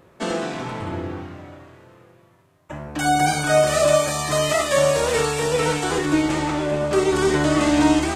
The Roland D-50's Sitar test.
Roland, Sitar